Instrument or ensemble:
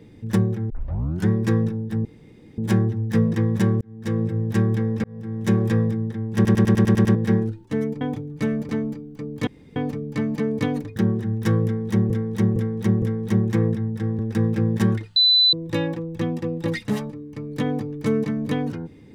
acoustic guitar